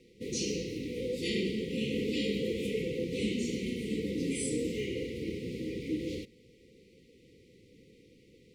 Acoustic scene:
subway station